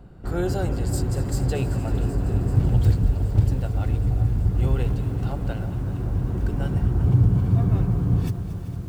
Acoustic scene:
car